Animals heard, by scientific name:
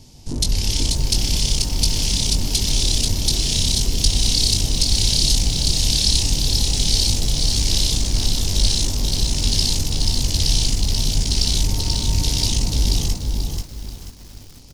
Chorthippus mollis